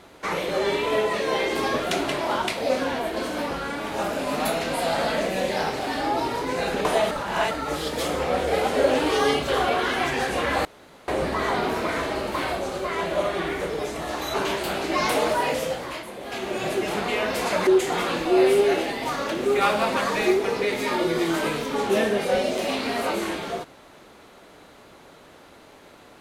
-05 SE 4CH ATMO DELHI busy south indian restaurant
Atmosphere from a busy south Indian restaurant, probably somewhere near Connaught Place.
Recorded with ZoomH2n